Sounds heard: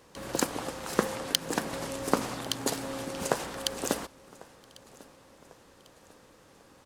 walk and footsteps